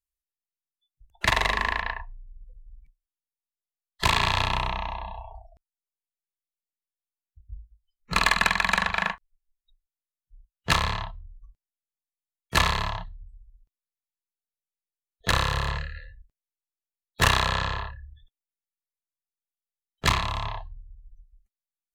Short twangs cleaned
Twanging a table knife on a desk, recorded with Minidisc and condenser mic indoors, approx 6" distance. Background noise removed with Audacity. Short metallic vibrating noises.
boing, knife, metal, twang, vibration